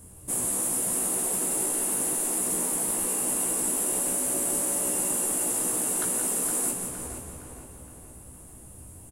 This sample was recorded at schafberg by vienna in the night.